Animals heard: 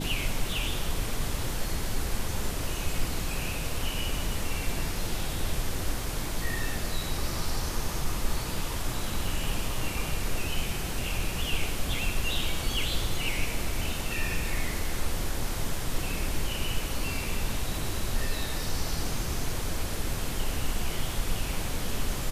American Robin, Black-throated Blue Warbler, Blue Jay, Eastern Wood pewee, Scarlet Tanager